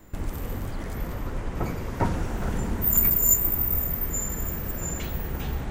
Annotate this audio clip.
City Sidewalk Noise with Drain Bump & Car Breaking Squeeks
public, field-recording, car, city, nyc, bump